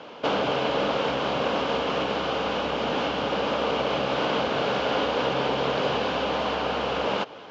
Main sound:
fan